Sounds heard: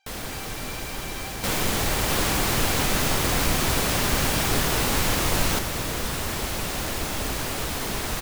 bowed string instrument, musical instrument, music